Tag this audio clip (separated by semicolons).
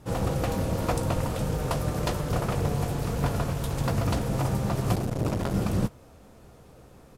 Hail; Lightning; Rain; Sirens; Storm; Thunder; Thunderstorm; Weather; Wind